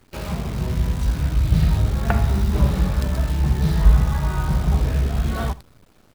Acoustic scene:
restaurant